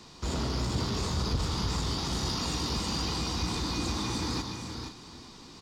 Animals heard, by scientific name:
Cryptotympana holsti